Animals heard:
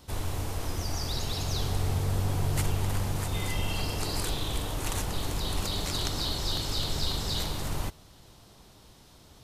Chestnut-sided Warbler, Mourning Warbler, Ovenbird, Wood Thrush